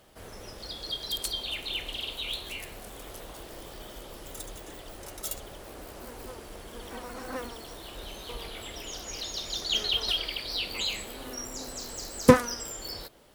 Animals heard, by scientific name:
Chorthippus vagans